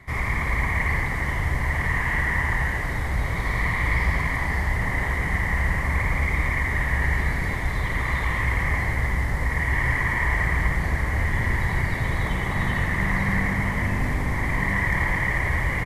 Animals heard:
Veery